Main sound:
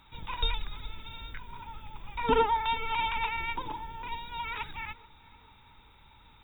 mosquito